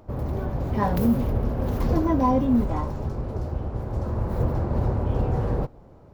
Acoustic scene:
bus